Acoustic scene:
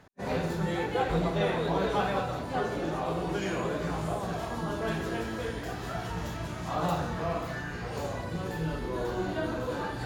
crowded indoor